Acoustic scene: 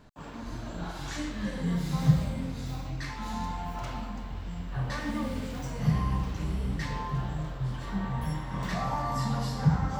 cafe